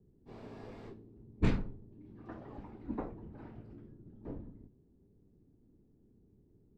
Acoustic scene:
kitchen